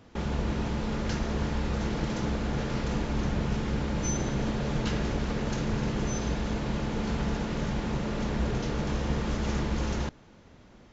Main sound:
fan